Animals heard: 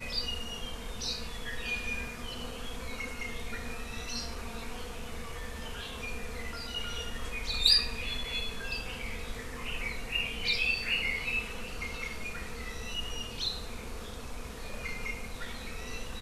Iiwi, Red-billed Leiothrix